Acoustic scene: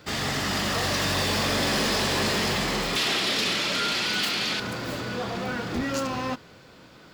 street